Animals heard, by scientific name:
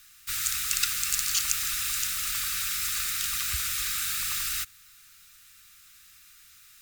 Poecilimon ebneri